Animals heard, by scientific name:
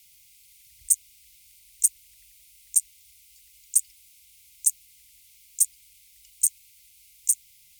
Eupholidoptera schmidti